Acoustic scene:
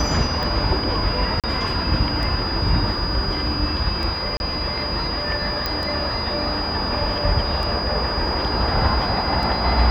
residential area